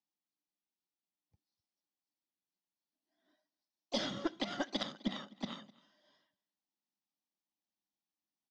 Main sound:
cough